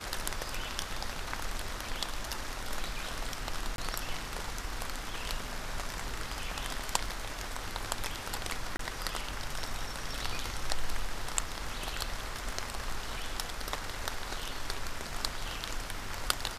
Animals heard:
Black-throated Green Warbler, Red-eyed Vireo